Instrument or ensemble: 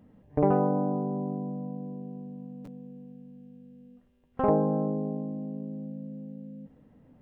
electric guitar